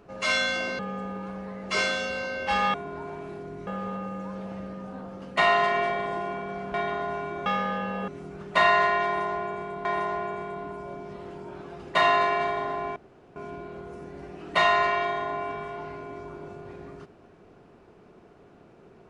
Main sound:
bell